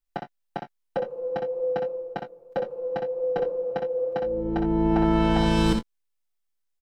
A fun "whooshy" intro from a project never finished. Clocked around 150 BPM. Old project, not sure what that chord is and the end of the intro :)